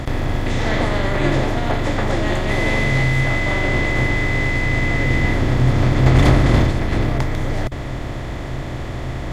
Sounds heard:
subway and metro and underground, rail transport, vehicle